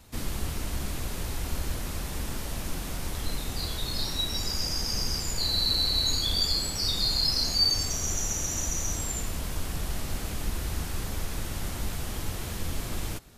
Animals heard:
Winter Wren